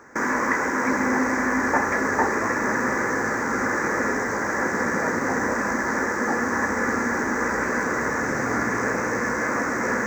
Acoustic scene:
subway